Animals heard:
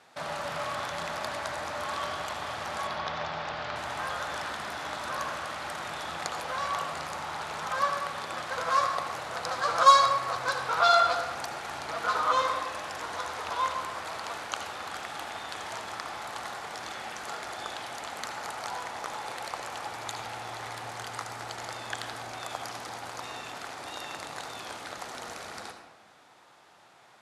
Blue Jay, Canada Goose